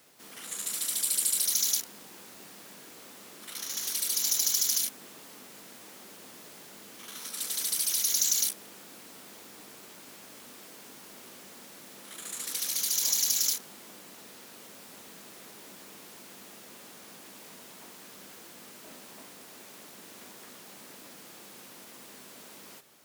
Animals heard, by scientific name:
Chorthippus eisentrauti